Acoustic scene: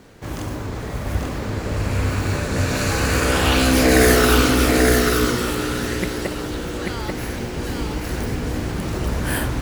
street